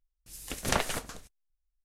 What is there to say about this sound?
Foley recording of a envelope. Works great to use for picking up a note or something like that.
read, book, reading, newspaper, paper, envelope, magazine, note, scribble, page, crackle, foley, horror, journal